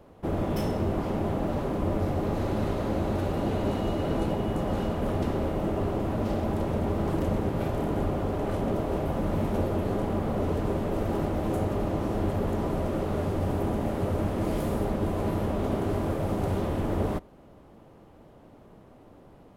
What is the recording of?
170715 StLFerry Galley 0530 F
Early morning in the galley of a Baltic Sea car ferry bound from Rostock/Germany to Trelleborg/Sweden. It is 5.30, the ship is approaching it's destination harbor. Few people are around, making small, early morning noises virtually drowned out by the hum of the diesels.
Recorded with a Zoom H2N. These are the FRONT channels of a 4ch surround recording. Mics set to 90° dispersion.
people, field-recording, galley, cruise, ferry, ship, drone, Baltic, large, surround, interior, maritime, ocean